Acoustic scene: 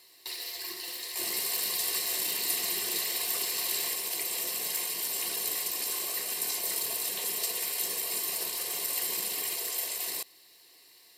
restroom